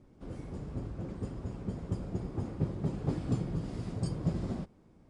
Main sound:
train